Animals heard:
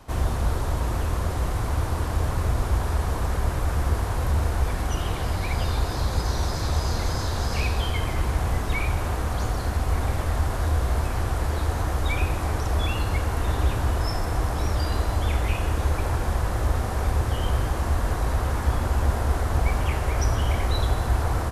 Gray Catbird, Ovenbird